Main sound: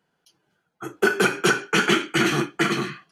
throat clearing